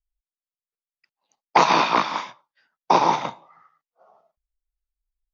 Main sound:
throat clearing